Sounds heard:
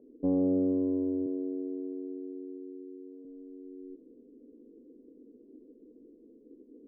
acoustic guitar, guitar, plucked string instrument, musical instrument, music